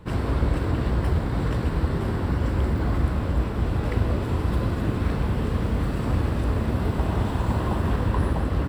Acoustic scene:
residential area